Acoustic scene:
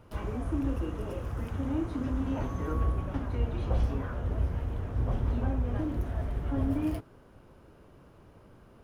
subway